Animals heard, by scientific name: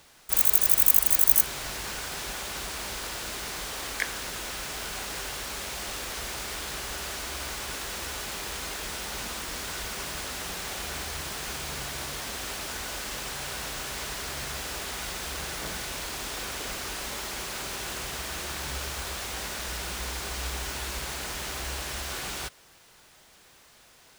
Bicolorana bicolor